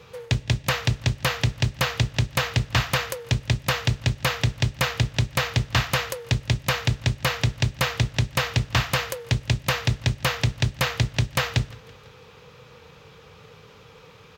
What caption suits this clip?
Dru Drumming 2 (original)
Rap, Jazz, HipHop